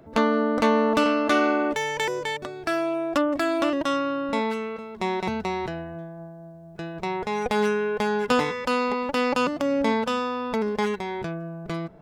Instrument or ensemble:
acoustic guitar